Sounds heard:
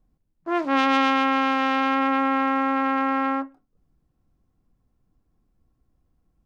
trumpet, brass instrument, musical instrument, music